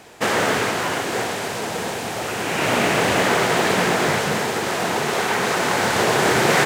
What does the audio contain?
Pattaya beach recorded near the waves and foams with Rode iXY.